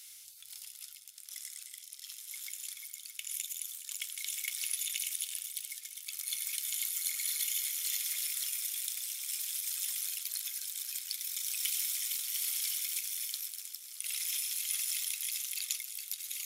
A slowly tilted small rainstick, stopping intermittently. Recorded w/ Soundbooth and a Sterling MT-66, -10db cut and low roll off.